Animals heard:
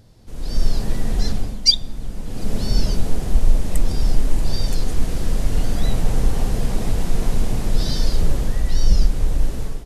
Hawaii Amakihi